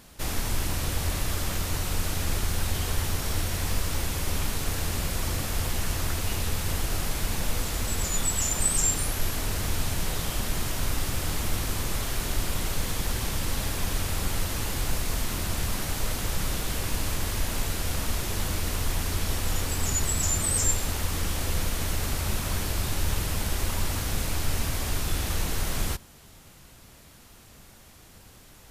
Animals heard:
Black-throated Green Warbler, Blackburnian Warbler, Blue-headed Vireo